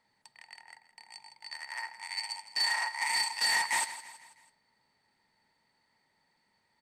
CARDOT Charlotte 2018 son4
This sound has been recorded. I created it with a knife and a plate.
bruit, enregistrer, sons